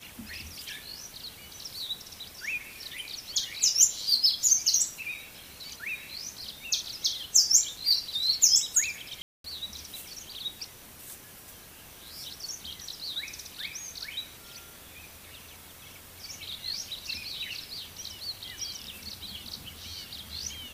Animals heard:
Slate-colored Boubou